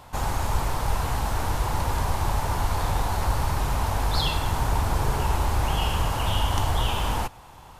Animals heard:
Black-and-white Warbler, Red-eyed Vireo, Scarlet Tanager